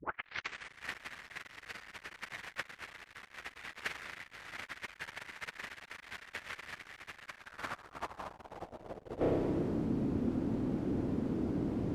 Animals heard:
Black-throated Green Warbler